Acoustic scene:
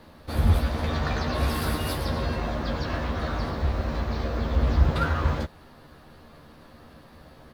street